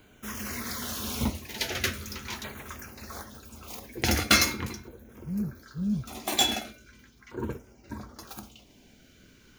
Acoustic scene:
kitchen